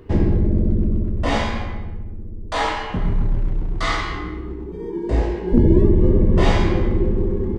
abstract dark ambience beat
Old sound I uploaded years ago and never described until now.
Software made, using Addictive Drums with a lot of reverb effects, subatomic VST, Gort's Minipiano Soundfont.
plugins used: CamelPhat3, CamelSpace, black_box, Bouncing ball delay, Ambience, and a bunch of stock FL Studio reverbs, EQ's and delays.
thrill, ugly, ambient, terror, corridor, mysterious, sinister, dark, creepy, weird, spooky, haunted, suspense